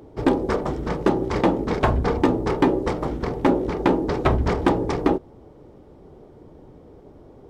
Continued experiments on own design of drums. All four are closed bodies, skin is synthetic and sticks are aluminium, glass or plastic.
drums, experimental, rythms